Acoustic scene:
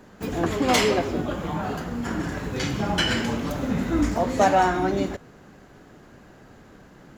restaurant